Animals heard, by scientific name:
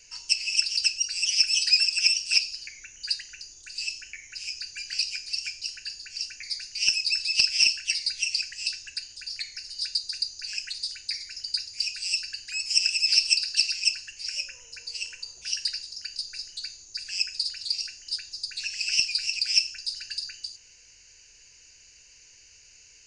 Dendropsophus minutus, Dendropsophus nanus, Leptodactylus podicipinus, Scinax fuscovarius